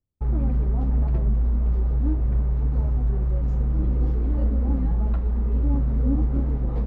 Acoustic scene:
crowded indoor